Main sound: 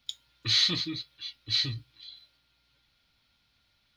laughter